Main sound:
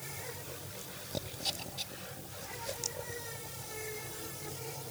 mosquito